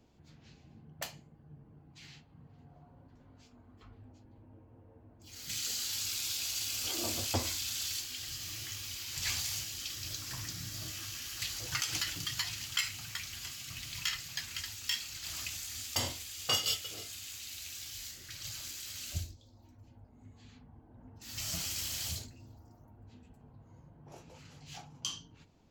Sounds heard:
cutlery dishes, light switch, running water